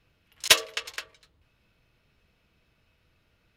20131202 chain joint hits metal ZoomH2nXY
Recording Device: Zoom H2n with xy-capsule
Low-Cut: yes (80Hz)
Normalized to -1dBFS
Location: Leuphana Universität Lüneburg, Cantine Meadow
Lat: 53.228726107474785
Lon: 10.39842277765274
Date: 2013-12-02, 13:00h
Recorded and edited by: Falko Harriehausen
This recording was created in the framework of the seminar "Soundscape Leuphana (WS13/14)".
University, Campus, Soundscape-Leuphana, xy, chain, Outdoor, Leuphana, Percussion